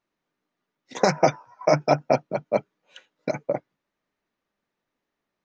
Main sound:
laughter